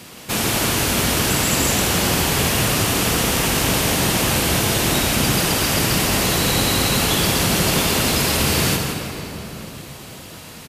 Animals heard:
Black-capped Chickadee, Winter Wren